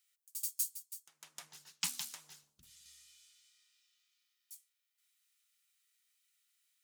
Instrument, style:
drum kit, jazz